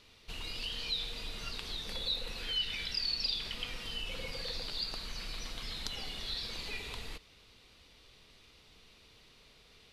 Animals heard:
Apapane